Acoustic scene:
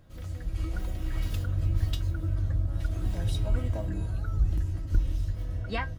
car